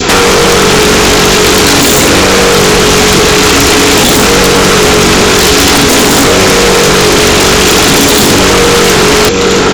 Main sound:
pump